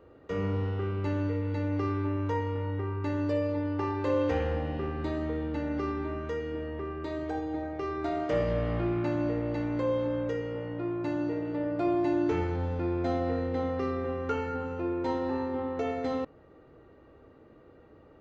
Emotional Piano
emotional-piano, drama, emotional, awesome, piano